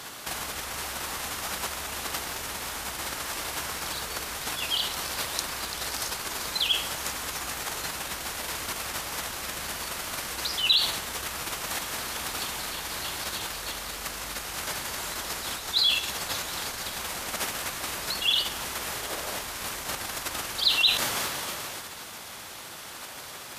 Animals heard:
Common Yellowthroat, Ovenbird, Red-eyed Vireo